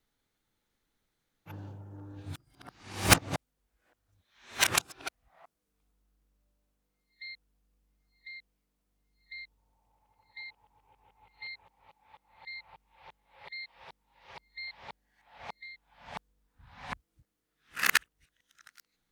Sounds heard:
bell ringing, microwave